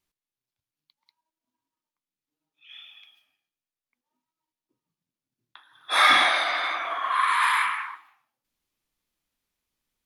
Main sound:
sigh